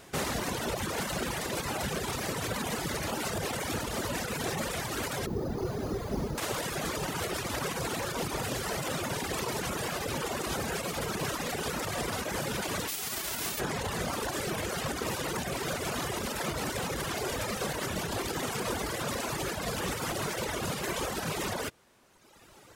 Stream Rapids 2
creek, marsh, outdoor, river, stream, streaming, water